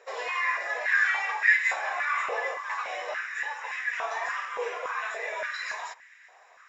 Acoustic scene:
crowded indoor